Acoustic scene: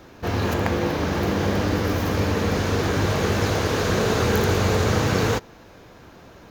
residential area